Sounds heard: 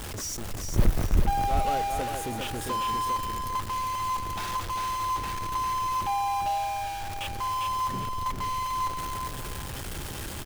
doorbell, door, domestic sounds and home sounds, alarm